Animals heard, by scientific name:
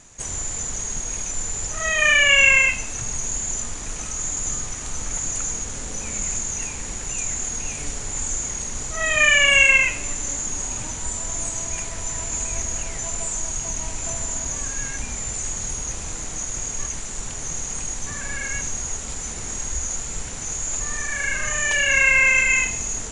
Physalaemus albonotatus